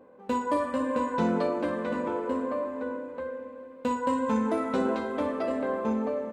celestial piano
This is a short loop i made for my new song, i used nexus for the 2 piano sounds. Delay effect was achieved by playing same notes with a certain offset in starting time.
130, bpm, flstudio, loop